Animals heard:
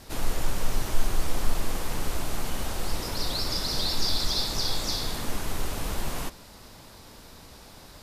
Common Yellowthroat, Ovenbird